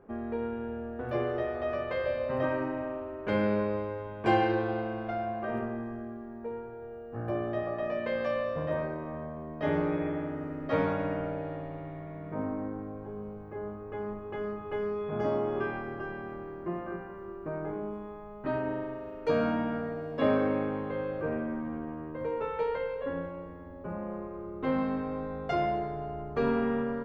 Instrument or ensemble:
solo piano